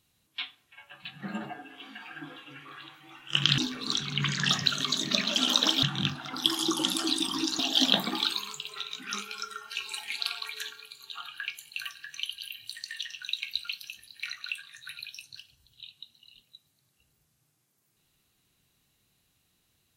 Last water out
The water going out of bathtub.
flush, slurp, water